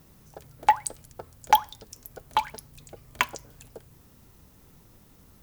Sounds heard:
drip, liquid